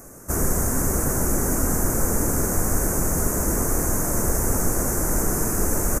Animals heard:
Black-throated Green Warbler, Scarlet Tanager